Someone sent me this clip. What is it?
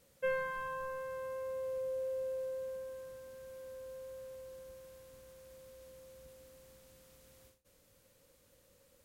Tape Piano 5
Lo-fi tape samples at your disposal.